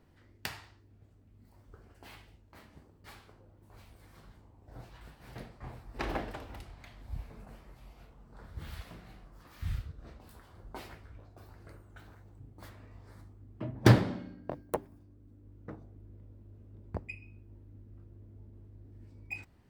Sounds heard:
footsteps, light switch, microwave, window open close